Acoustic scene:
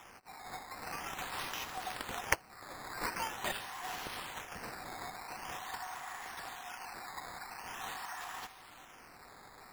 car